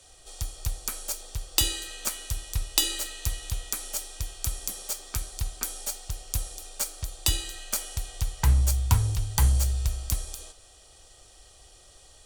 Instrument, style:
drum kit, latin